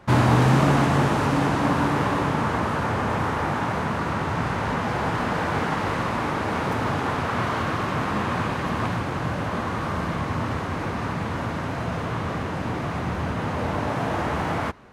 Traffic Avenue and Davenport
recorded on a Sony PCM D50
xy pattern
Avenue, Davenport